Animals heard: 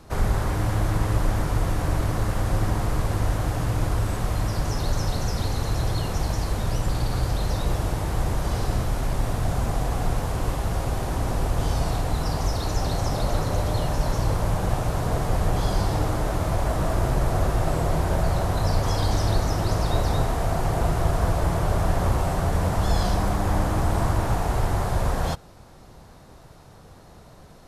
American Goldfinch, Gray Catbird